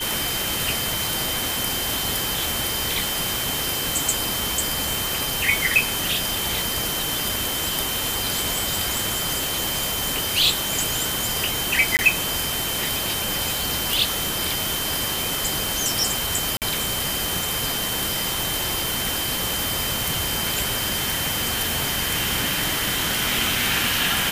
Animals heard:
Common Bulbul, Red-cheeked Cordonbleu, Red-rumped Swallow